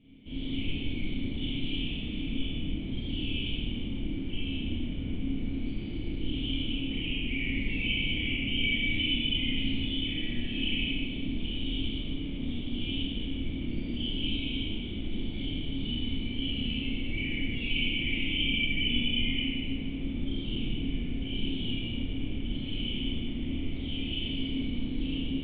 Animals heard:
Black-and-white Warbler, Black-throated Green Warbler, Dark-eyed Junco, Ovenbird, Red-eyed Vireo, Rose-breasted Grosbeak, White-throated Sparrow